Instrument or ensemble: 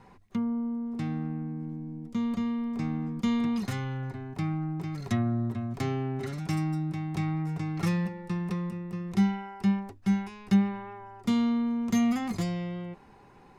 acoustic guitar